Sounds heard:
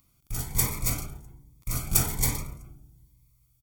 knock, door, domestic sounds and home sounds